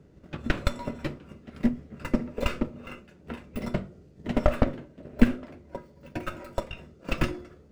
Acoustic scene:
kitchen